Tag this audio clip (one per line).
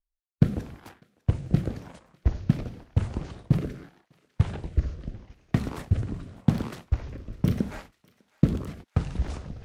boot
boots
clean
dr05
feet
field
floor
foot
footstep
ground
interior
recording
run
tascam
tile
tiles
walk
walking